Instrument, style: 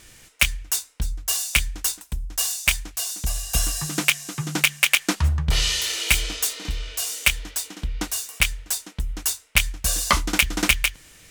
drum kit, soul